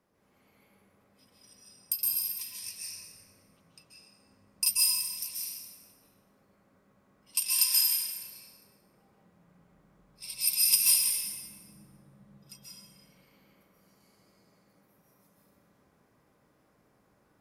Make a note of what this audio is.
metal wrenches general handling foley
Two metal spanners / wrenches being handled in various ways. Close mic with Tascam DR100. Cleaned up a bit (light compression).
foley, handling, metal, wrench